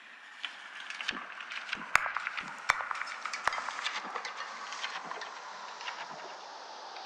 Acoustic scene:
kitchen